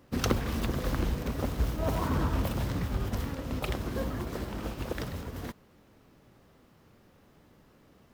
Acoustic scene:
residential area